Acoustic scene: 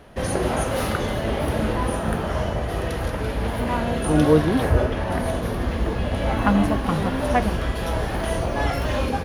crowded indoor